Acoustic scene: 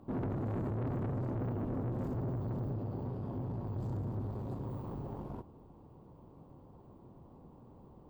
car